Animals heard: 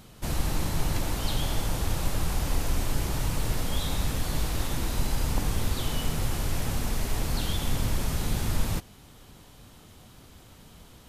Eastern Wood pewee, Red-eyed Vireo